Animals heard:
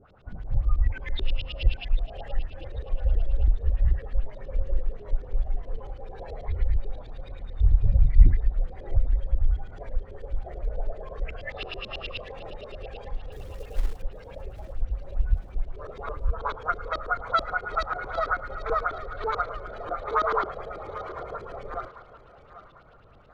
Canada Goose, Red-bellied Woodpecker, Red-winged Blackbird